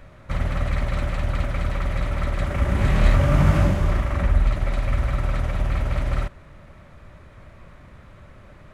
fork lift start and run